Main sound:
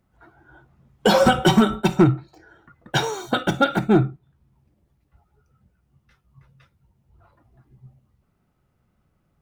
cough